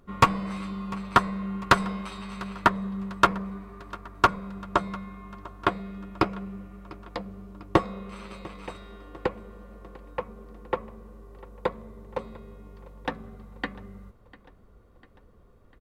A skeleton is stumbling in the night, one foot missing, passing you at short distance and then vanishes in the shadows.
bones, creepy, darkness, ghost, haunted, horror, horror-effects, mystery, night, skeleton, spooky